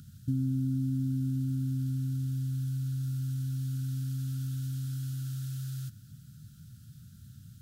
Tape Bass 13
Lo-fi tape samples at your disposal.